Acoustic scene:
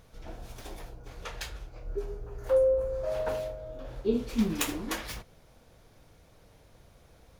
elevator